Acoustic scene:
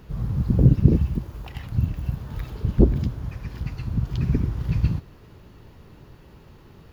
park